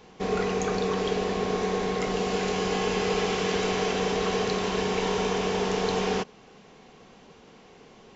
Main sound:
pump